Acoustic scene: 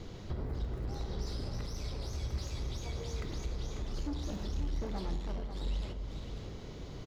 park